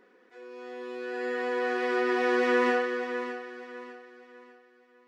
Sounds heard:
bowed string instrument, musical instrument, music